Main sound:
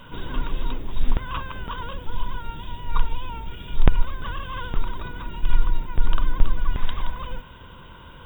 mosquito